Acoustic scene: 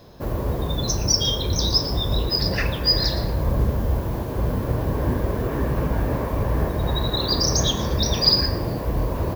park